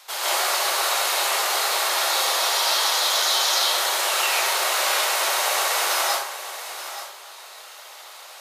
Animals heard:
Chestnut-sided Warbler, Ovenbird, Veery